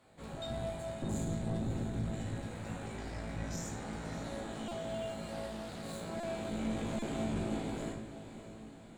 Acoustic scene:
street